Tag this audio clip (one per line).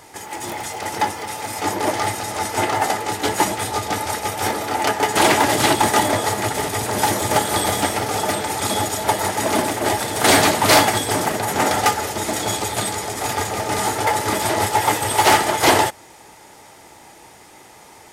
hallway
hospital
rattle
rhythmic
trolley
wheels